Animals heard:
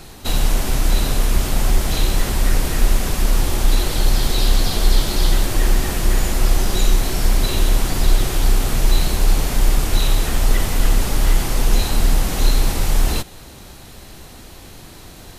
American Robin, Brown Creeper, Ovenbird, Purple Finch